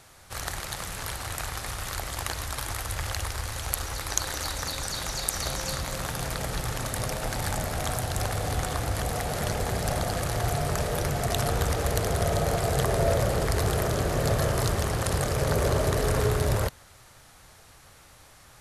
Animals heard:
Ovenbird